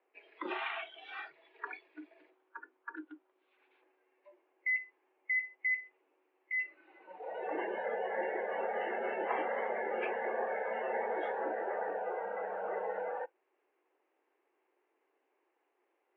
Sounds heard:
microwave, toilet flushing